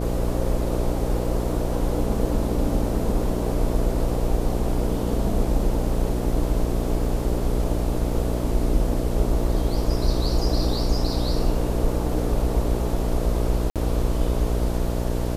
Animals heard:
Common Yellowthroat